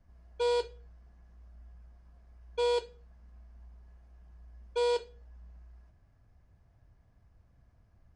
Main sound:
beep or bleep